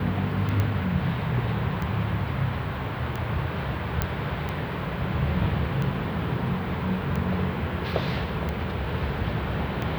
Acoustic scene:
residential area